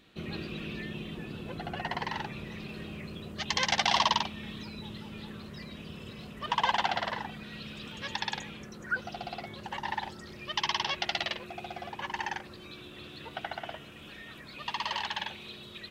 Sandhill Cranes Sherman Island 1003
grus-canadensis, sandhill-crane